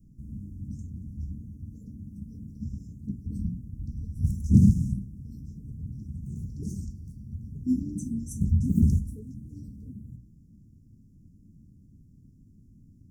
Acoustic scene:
bus